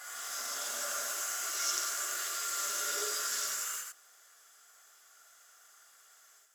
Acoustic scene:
restroom